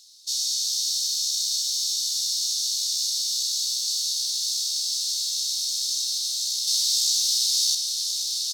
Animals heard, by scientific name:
Megatibicen dealbatus